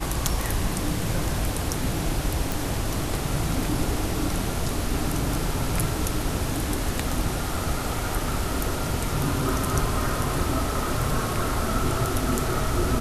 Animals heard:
Canada Goose